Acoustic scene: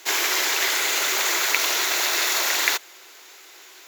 park